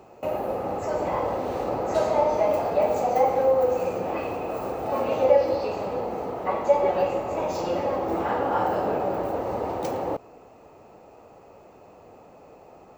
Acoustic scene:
subway station